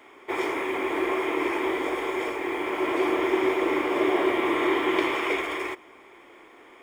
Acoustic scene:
car